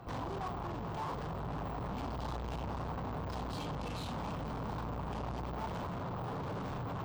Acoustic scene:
bus